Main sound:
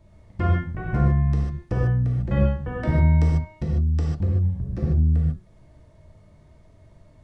piano